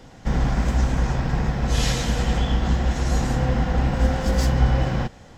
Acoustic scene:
residential area